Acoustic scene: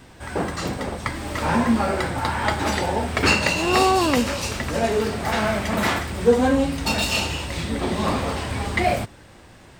restaurant